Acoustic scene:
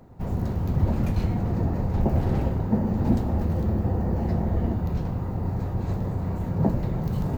bus